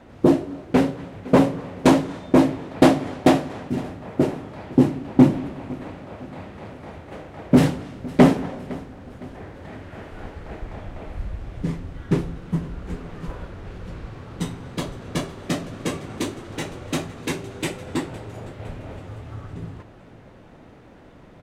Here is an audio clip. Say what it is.
Building Restoration Work in Progress 01
building, restoration, working